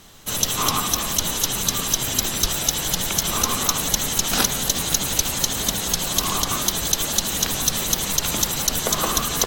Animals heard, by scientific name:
Chorthippus apricarius